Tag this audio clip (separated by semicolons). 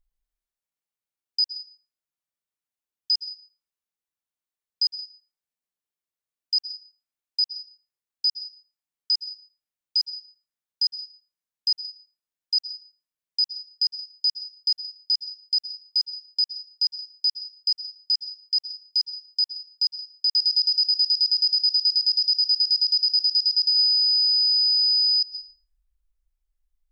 beeping; synth; effect; biep; FX; countdown